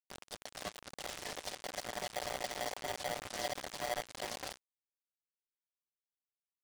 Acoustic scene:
park